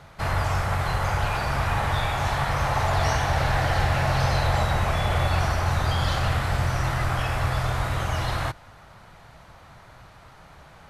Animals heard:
Black-capped Chickadee, Gray Catbird